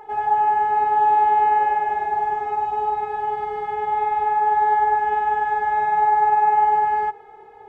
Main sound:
siren